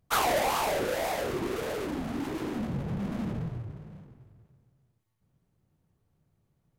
FX Laser house falling 3 128
Falling effect frequently used in electro house genre.
dance, effect, electro, falling, fx, house, laser, shots, synth